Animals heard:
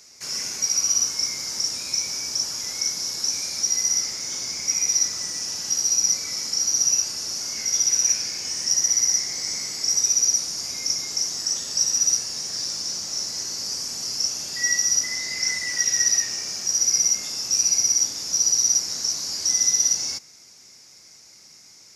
Black-faced Antthrush, Buff-breasted Wren, Hauxwell's Thrush, Plumbeous Antbird, Thrush-like Wren